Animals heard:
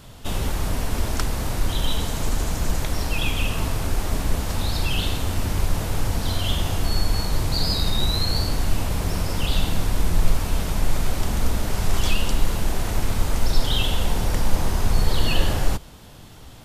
Black-throated Green Warbler, Eastern Wood pewee, Northern Parula, Red-eyed Vireo